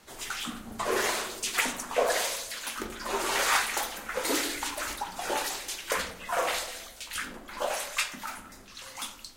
Walking In A Flooded Mine
A stereo field-recording of wading into a partially flooded mine.Sony PCM-M10